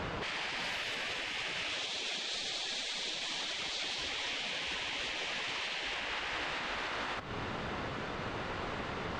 nyc burlcoatbroad ambiance
Outside Burlington Coat Factory on West Broadway in New York City recorded with DS-40 and edited in Wavosaur.
ambiance, field-recording, new-york-city, urban